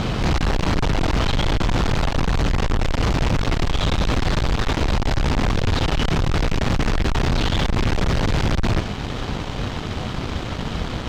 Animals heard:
Eastern Wood pewee, Red-eyed Vireo